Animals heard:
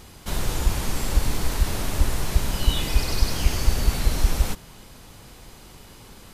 Black-throated Blue Warbler, Ovenbird, Ruffed Grouse